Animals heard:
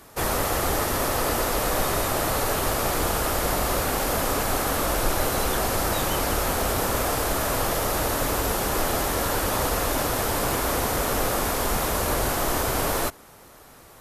White-crowned Sparrow